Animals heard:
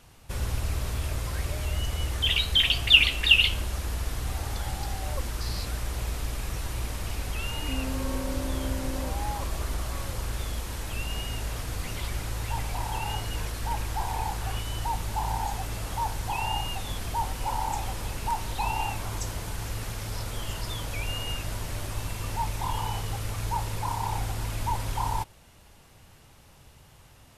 Blue-naped Mousebird, Common Bulbul, Ring-necked Dove